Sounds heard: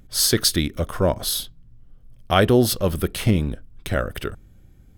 male speech and man speaking, speech, human voice